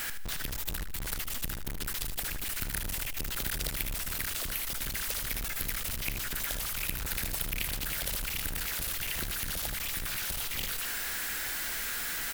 Automat:Pres24:DigitalFire
some playing in the freeware synth automat with preset 24 "Digital Fire"
processed, fire, glitch, synth, digital, automat, preset